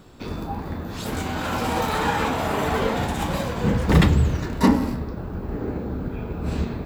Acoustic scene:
elevator